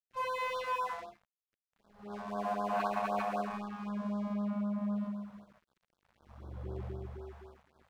Heavy wrought-iron cemetery gate opening. Short sample of the groaning sound of the hinges as the gate is moved. Pitch rises and falls. Field recording which has been processed (trimmed and normalized).
creak, gate, groan, hinges, iron, metal, moan